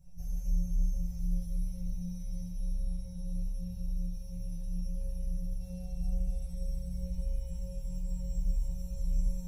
IMG 4342 1kla
the sample is created out of an image from a place in vienna
Thalamus-Lab, synthesized, image